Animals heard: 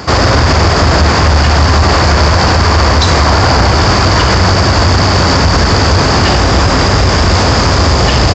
Common Grackle, Downy Woodpecker